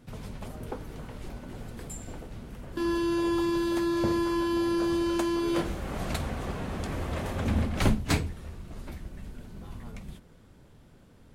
Parisian Metro
It was on the line 1 at Nation
station, underground